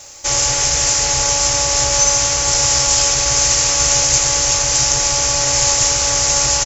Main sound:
fan